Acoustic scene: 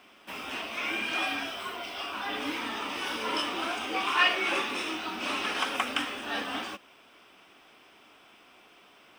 restaurant